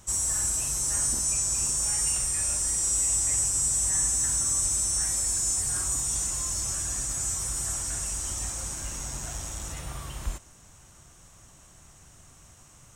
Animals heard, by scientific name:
Neotibicen canicularis